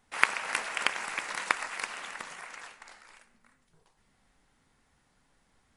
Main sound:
clapping